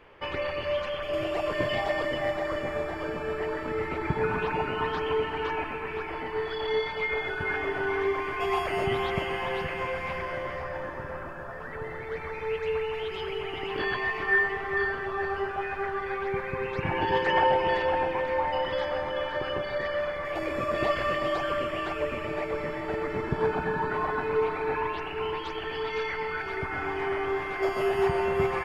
Ambient Sound and Noise Scape recorded with a SONY minidisk , created with a sampler ROLAND S10 , MICROMOOG and some other noises ( mini studio )
ambient, scape, sound, noise